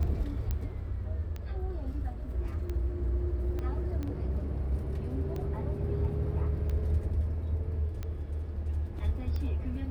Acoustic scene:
bus